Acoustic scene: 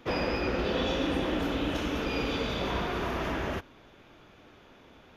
subway station